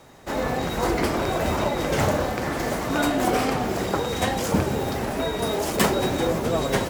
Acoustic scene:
subway station